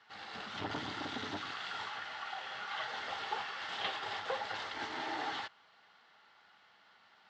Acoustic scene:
kitchen